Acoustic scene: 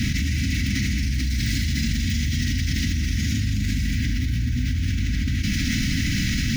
street